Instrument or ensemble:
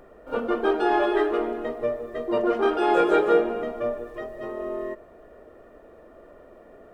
wind octet